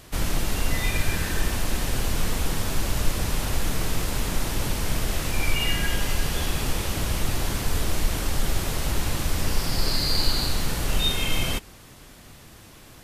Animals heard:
Pine Warbler, Wood Thrush